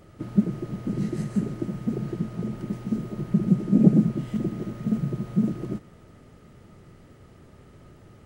Sounds leading up to the birth of a baby recorded with DS-40.